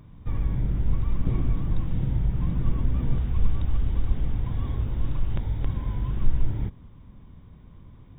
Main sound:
mosquito